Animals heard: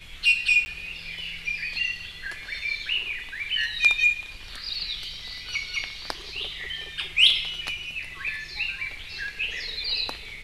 Hawaii Akepa, Hawaii Amakihi, Iiwi, Red-billed Leiothrix